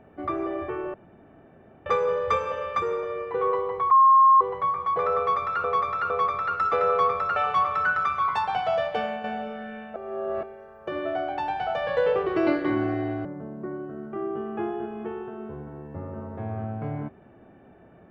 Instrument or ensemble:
solo piano